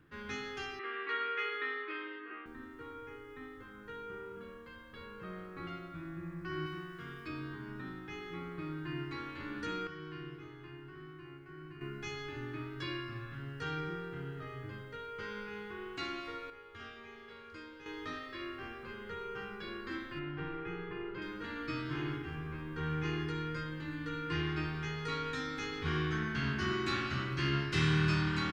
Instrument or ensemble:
solo piano